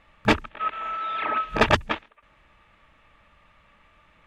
Radio Am band switch
computer recorded sound, using an old solid state radio, when changing the band. ITT.
AM, ambient, effect, radio, radio-noise, switch